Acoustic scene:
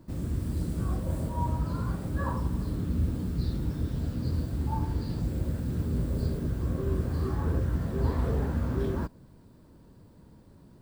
residential area